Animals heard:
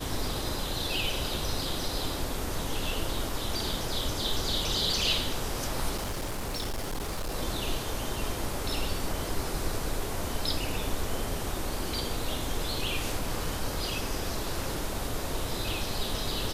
Ovenbird, Red-eyed Vireo, Veery